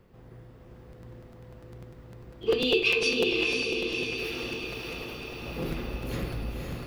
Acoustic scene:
elevator